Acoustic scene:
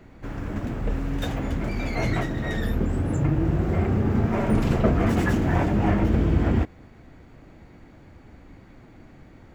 bus